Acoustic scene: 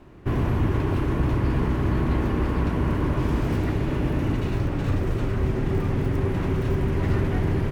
bus